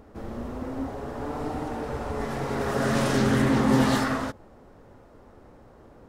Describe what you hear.
snowmobile pass fast nearby echo doppler quick funky
doppler, echo, pass, snowmobile